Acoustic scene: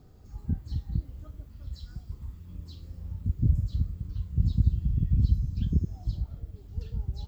park